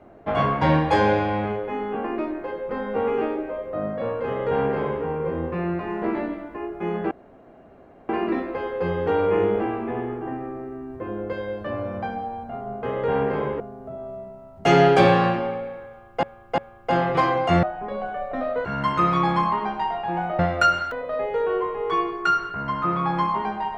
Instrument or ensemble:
solo piano